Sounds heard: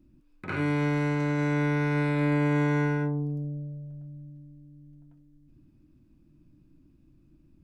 bowed string instrument, musical instrument, music